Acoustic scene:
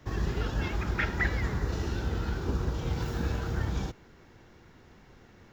residential area